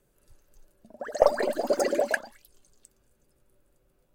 Bubbles Gentle With Fizz
Short Bubble sequence with gentle fizz aftermath